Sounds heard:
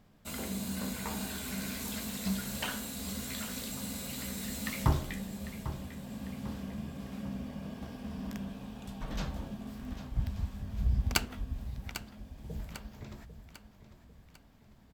door open close, light switch, running water